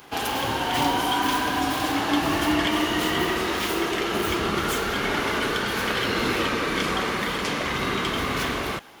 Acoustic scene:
subway station